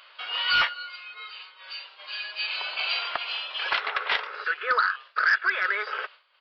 (lawn)mower toy 191210
19.12.2010: about. 20.30. speaking lawn machine toy. Carrefour supermarket in Poznan. Franowo Commercial Center.
field-recording, soundtoy, speaking-toy, supermarket, toy, voice